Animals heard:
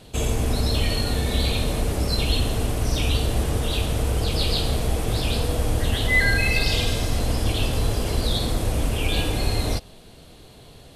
Eastern Wood-Pewee, Red-eyed Vireo, Wood Thrush